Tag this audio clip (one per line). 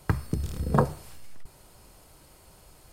kick
rub